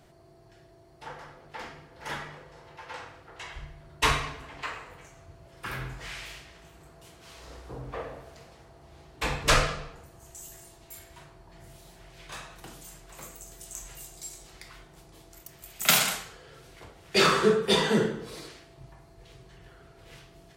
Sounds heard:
door open close, footsteps, keychain